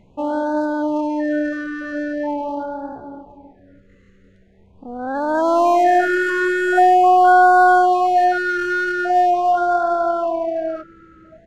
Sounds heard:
human voice